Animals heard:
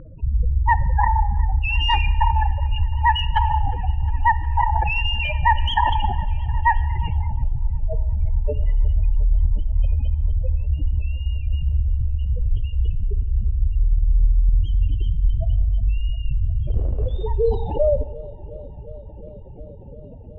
Blue-naped Mousebird, White-browed Robin-Chat